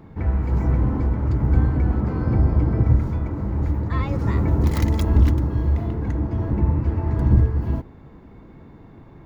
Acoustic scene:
car